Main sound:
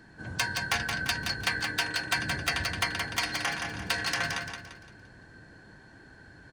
wind